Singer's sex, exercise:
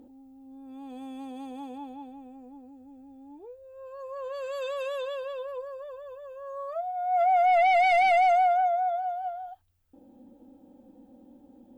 female, long tones